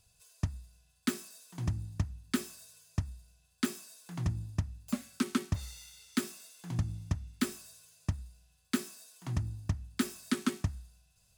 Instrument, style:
drum kit, rock